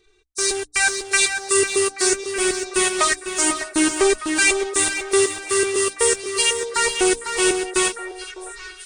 Synthie loop constructed with Korg MS 2000